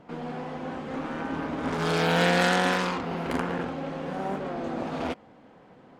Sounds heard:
race car and auto racing, engine, car, motor vehicle (road), vehicle